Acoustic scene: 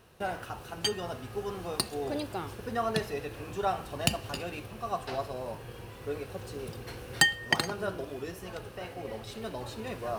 restaurant